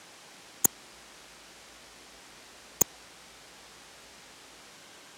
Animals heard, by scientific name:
Eupholidoptera schmidti